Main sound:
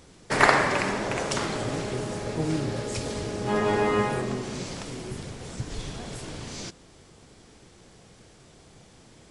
clapping